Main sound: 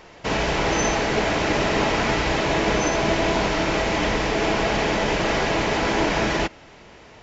fan